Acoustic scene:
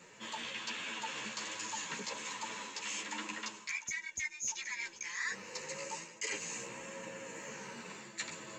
car